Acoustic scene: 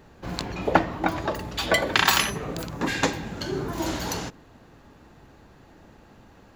restaurant